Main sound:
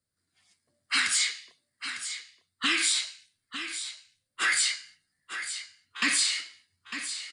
sneeze